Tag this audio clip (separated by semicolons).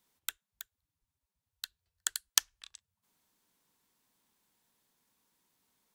cracking; nut; nutcracker; opening